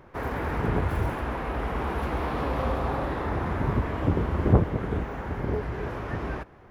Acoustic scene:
street